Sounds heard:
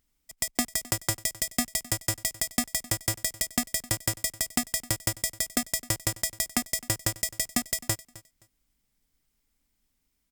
keyboard (musical), musical instrument, music